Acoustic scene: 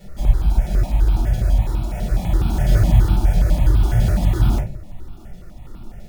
car